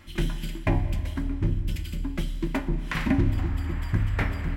Loop Jungle War Drums 03
A music loop to be used in fast paced games with tons of action for creating an adrenaline rush and somewhat adaptive musical experience.
gamedev, videogame, war, battle, videogames, music